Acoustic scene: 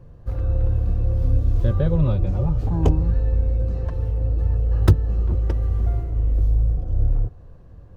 car